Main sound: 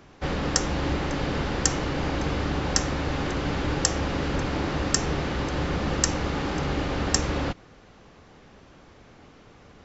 valve